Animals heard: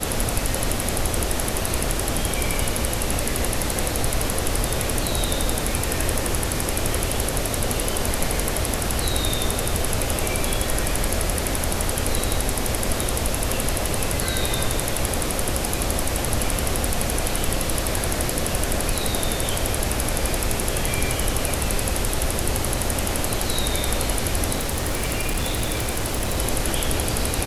Red-winged Blackbird, Wood Thrush